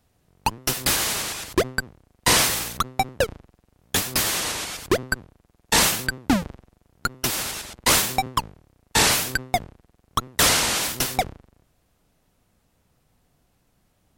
A pitch mangled chunk of drums. No loops, but good for single hits. Recorded from a circuit bent Casio PT-1 (called ET-1).